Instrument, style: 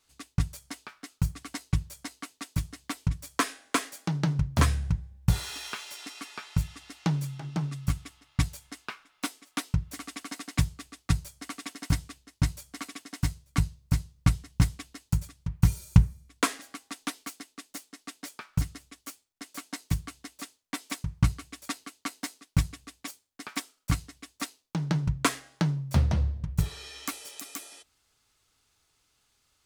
drum kit, rock